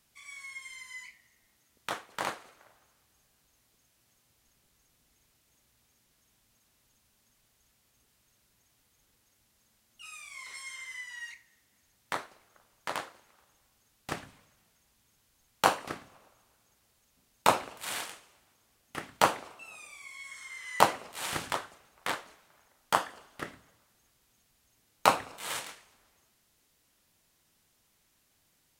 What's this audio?
Fireworks directly overhead recorded with laptop and USB microphone.